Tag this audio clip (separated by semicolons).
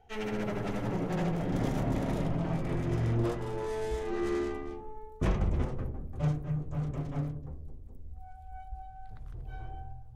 bangs; gate; large; metal; rattles; squeaks